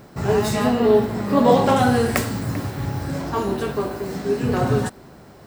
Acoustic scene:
cafe